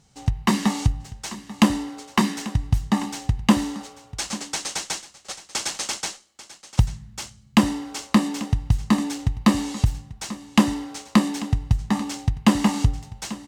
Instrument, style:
drum kit, funk